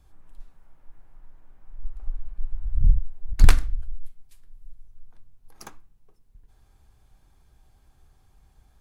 Opening:ClosingDoor
Recorded on a Zoom H6, door opening and closing, lock sound included.
Door, H6, Lock